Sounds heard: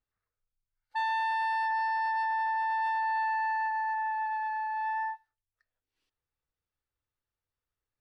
wind instrument and woodwind instrument, musical instrument, music